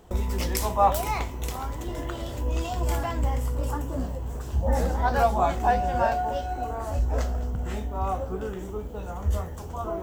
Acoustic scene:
park